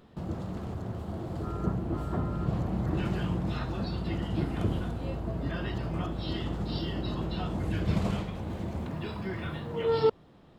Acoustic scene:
bus